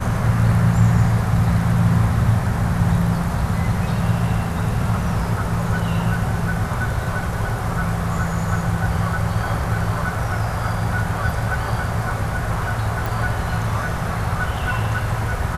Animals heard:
Baltimore Oriole, Canada Goose, Red-winged Blackbird